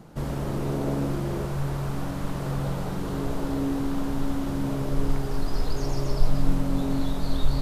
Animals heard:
Black-throated Blue Warbler, Chestnut-sided Warbler